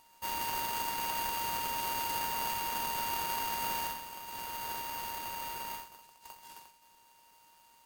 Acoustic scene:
restroom